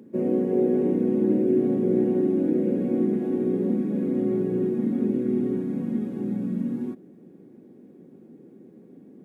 A sound to use for background sound - music or meditation. I made this with FL Studio.
ambient, atmosphere, ambiance, background, background-sound, meditate, soundscape